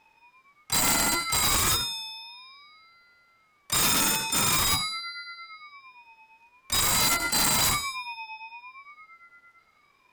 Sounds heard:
telephone, alarm